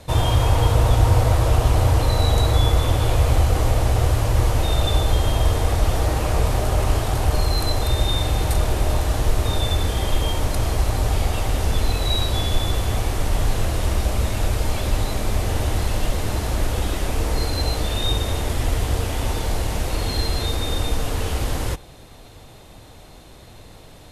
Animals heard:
Black-capped Chickadee